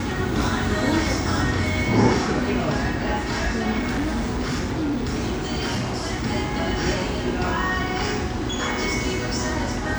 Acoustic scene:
cafe